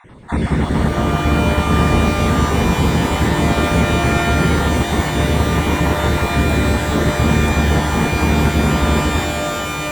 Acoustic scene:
subway